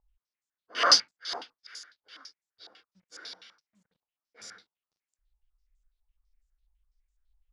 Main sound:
sniff